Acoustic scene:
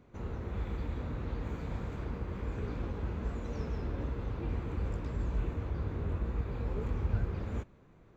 park